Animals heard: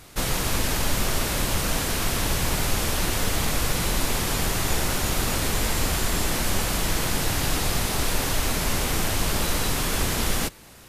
Golden-crowned Kinglet, Mountain Chickadee